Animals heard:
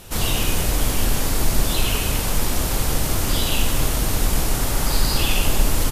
Red-eyed Vireo